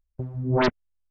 Future Garage (BASS) 04
Future Garage | Bass
Bass, Garage, Future, Tech